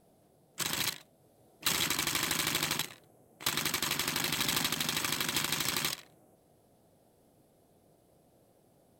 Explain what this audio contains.
Machine gun #1 (Pie's War Sounds)
The sound of a fast-firing submachine gun, made using a motorized electric piston. Pew pew pew pew pew!